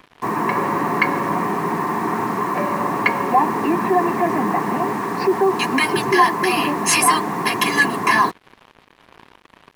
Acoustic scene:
car